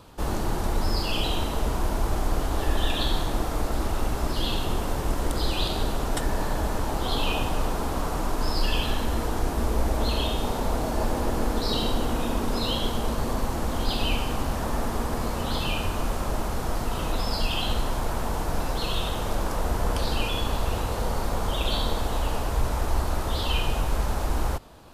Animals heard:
Blue Jay, Eastern Wood pewee, Red-eyed Vireo